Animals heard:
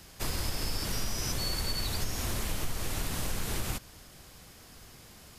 Black-throated Green Warbler